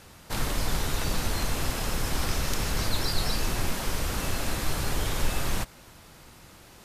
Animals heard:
Magnolia Warbler, Winter Wren